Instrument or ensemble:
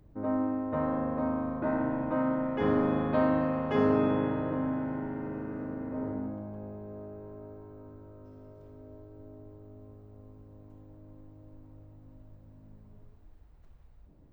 solo piano